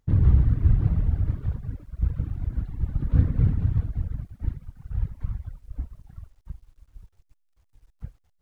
24may2010loudestthunder
This is the loudest thunder from the storm on 24th May 2010 in Pécel, Hungary. I recorded it with MP3 player and denoised.
lightning, storm, thunder, thunderstorm, weather